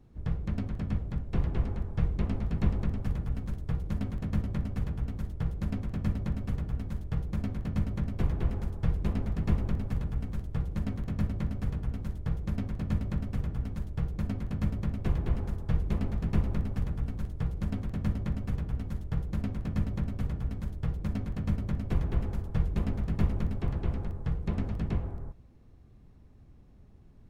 Music made 100% on LMMS Studio. Instruments: Tom, bassdrum acoustic, hit and brushes.